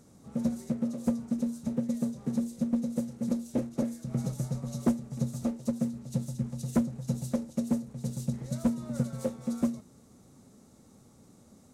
Garifuna Drumming 2, Placencia, Belize